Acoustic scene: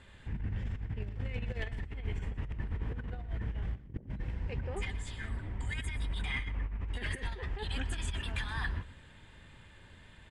car